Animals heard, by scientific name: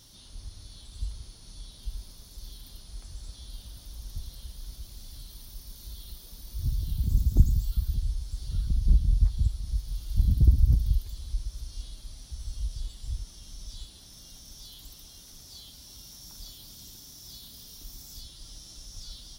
Neotibicen pruinosus